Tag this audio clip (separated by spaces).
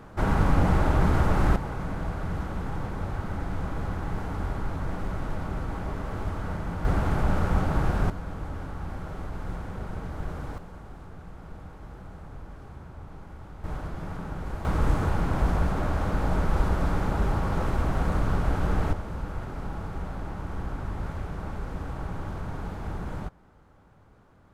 car drive driving engine motor road van vehicle volkswagen wind